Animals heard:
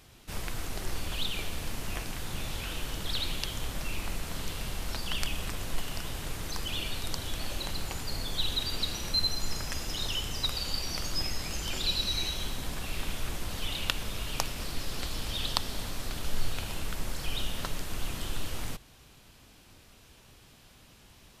Ovenbird, Red-eyed Vireo, Winter Wren